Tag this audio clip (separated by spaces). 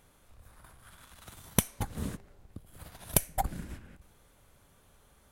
saw cutting sawing